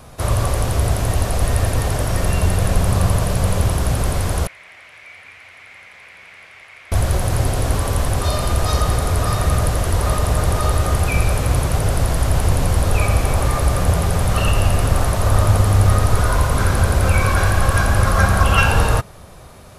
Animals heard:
Baltimore Oriole, Canada Goose